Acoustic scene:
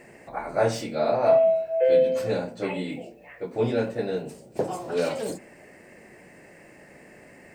elevator